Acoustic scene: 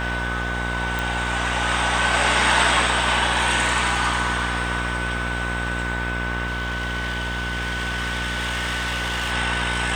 street